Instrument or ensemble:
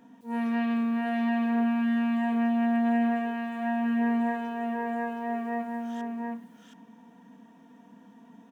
baroque bass recorder